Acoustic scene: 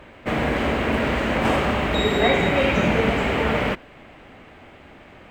subway station